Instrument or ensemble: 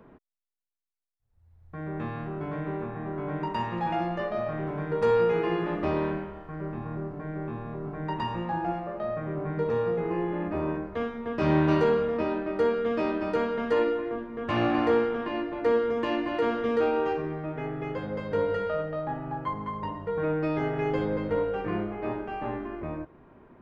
solo piano